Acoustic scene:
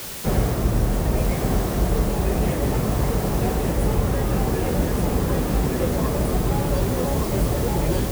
subway